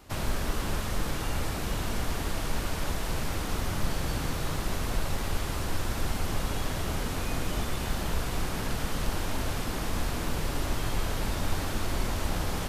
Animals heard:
Hermit Thrush